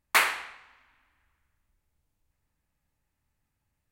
Clap at Two Church 3
Clapping in echoey spots to map the reverb. This means you can use it make your own convolution reverbs
reverb, impulse-response, reflections, room, convolution-reverb, bang, clap, spaces